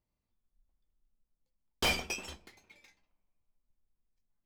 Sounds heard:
shatter, glass